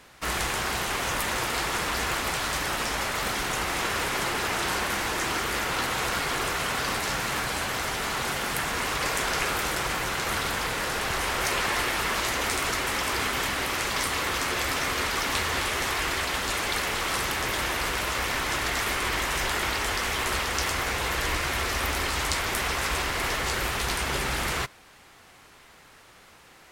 Medium heavy rain 2
background, weather, soundscape, atmos, ambience, atmosphere, rain, atmo, background-sound, ambient